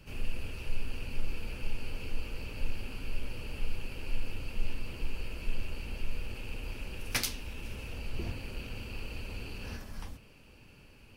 Igniting the strongest gas burner on my range, recording the flames at various strengths